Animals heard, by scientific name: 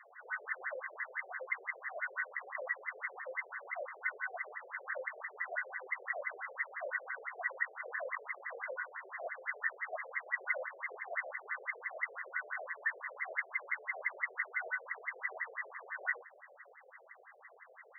Boana leptolineata, Physalaemus cuvieri, Scinax perereca, Sphaenorhynchus surdus